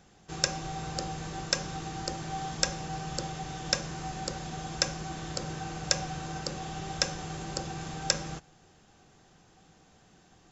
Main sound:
valve